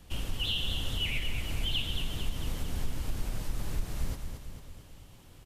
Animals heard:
Scarlet Tanager